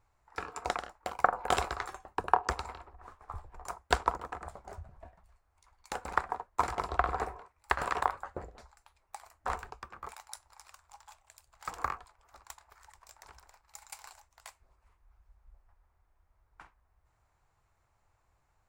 Throwing Pens
pens being thrown on table
pencil, throwing, fall, pen, pens, throw, falling